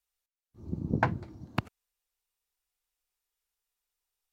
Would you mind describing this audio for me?
sound effect 1
knocking, low, sound-effect